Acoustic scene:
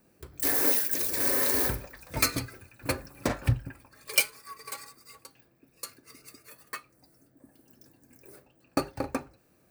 kitchen